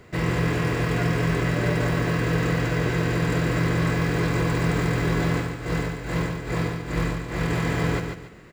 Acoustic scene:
kitchen